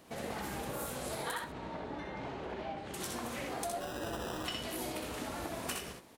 AMB DXB Airport DutyFree
Dubai Airport Duty Free.
Airport, Ambience, Crowd, Dubai, Duty-Free, UAE